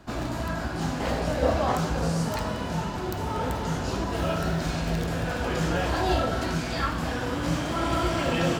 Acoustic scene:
cafe